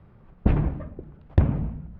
banging screen door